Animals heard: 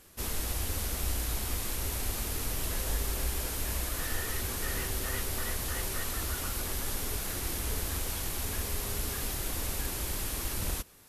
Erckel's Francolin